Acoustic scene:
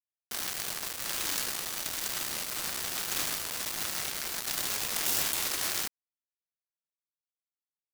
restroom